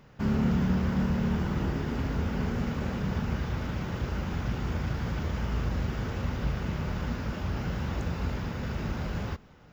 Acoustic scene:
street